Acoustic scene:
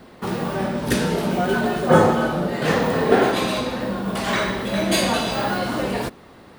crowded indoor